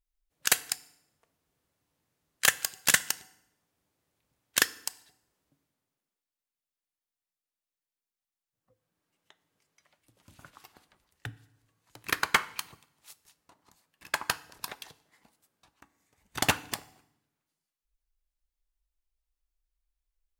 Staplering papers and Stapler sounds.